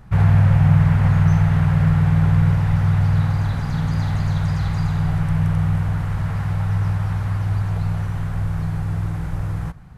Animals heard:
Black-capped Chickadee, Ovenbird